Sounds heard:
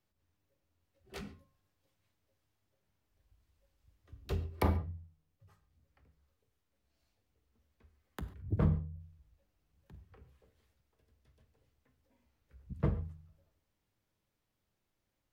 wardrobe drawer open close